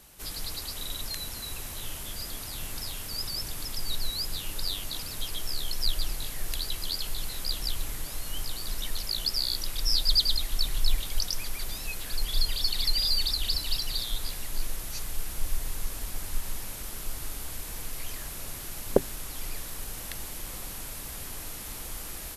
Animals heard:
Eurasian Skylark, Hawaii Amakihi